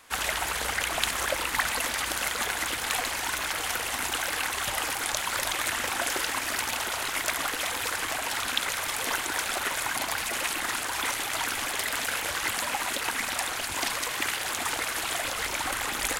small river
Recorded in south germany, black forest- Zoom H4N
Nature, Peaceful